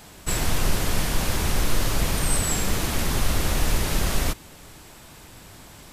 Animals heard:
Golden-crowned Kinglet